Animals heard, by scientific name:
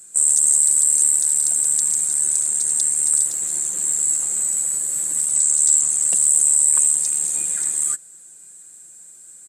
Tamasa tristigma